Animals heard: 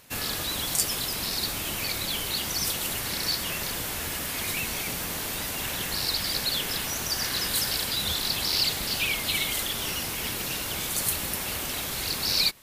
Brimstone Canary